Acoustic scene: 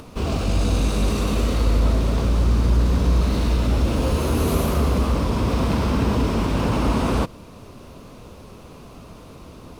street